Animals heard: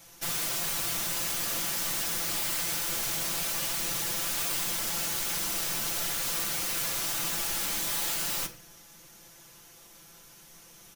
African Pipit